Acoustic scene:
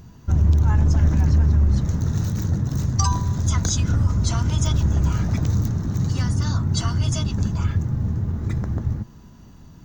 car